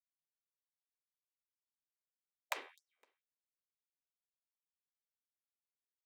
shot glass slam
sound of a shot glass being slammed on a table
drinking, glass, shot, slam